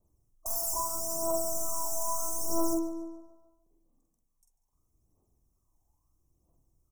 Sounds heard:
wind instrument and woodwind instrument, musical instrument, music